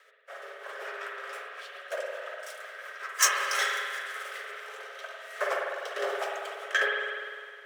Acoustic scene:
kitchen